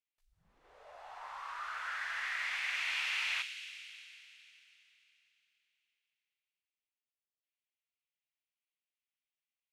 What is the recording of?
white noise-fx
fx, sounddesign, white-noise